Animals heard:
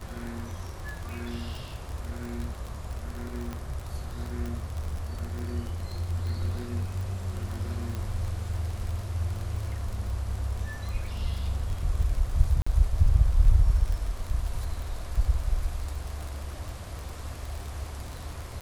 Red-winged Blackbird, unidentified bird